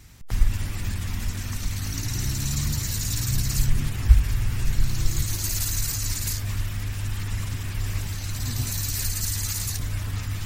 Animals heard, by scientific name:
Chorthippus biguttulus